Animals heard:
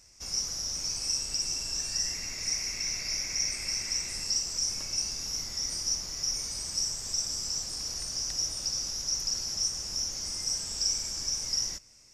Plumbeous Antbird